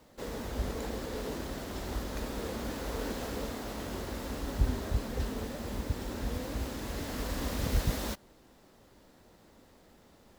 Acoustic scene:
park